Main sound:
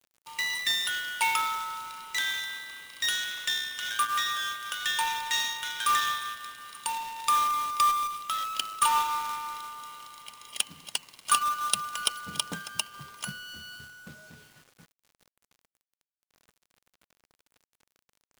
bell